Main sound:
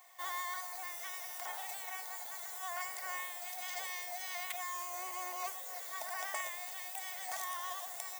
mosquito